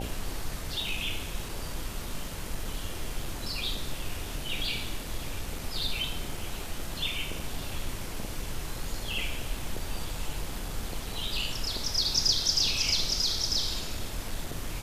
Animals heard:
Black-capped Chickadee, Black-throated Green Warbler, Ovenbird, Red-eyed Vireo